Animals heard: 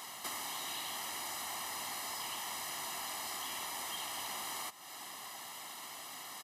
Red-eyed Vireo